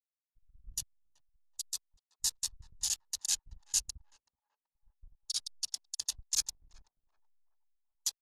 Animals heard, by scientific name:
Magicicada cassini